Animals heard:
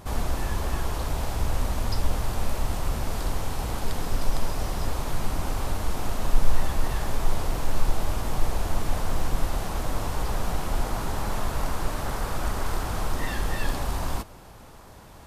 Blue Jay, Yellow-rumped Warbler